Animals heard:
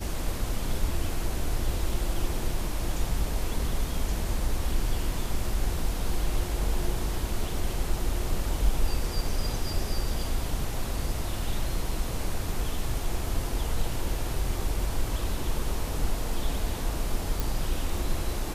Eastern Wood pewee, Yellow-rumped Warbler